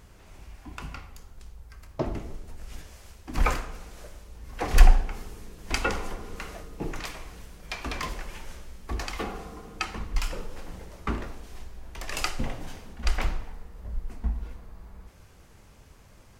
opening and closing a loft door
opening a big loft door from the ceiling and unfold the wooden ladder. climbing slowly upstairs and downstairs, folding the ladder again and closing the squeaky door. a second version of climbing upstairs width man shoes is included at the end